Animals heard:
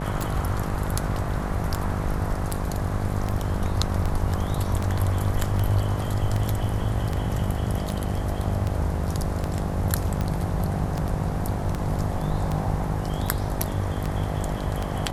Northern Cardinal